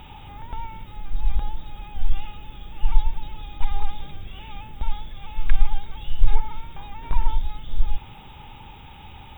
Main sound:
mosquito